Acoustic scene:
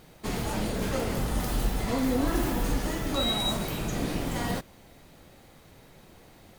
subway station